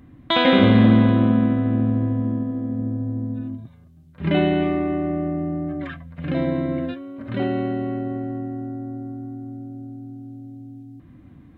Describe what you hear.
jazz guitar unprocessed fender deluxe amp and dynamic microphone